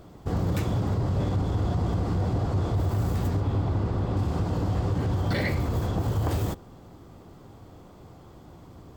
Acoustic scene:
subway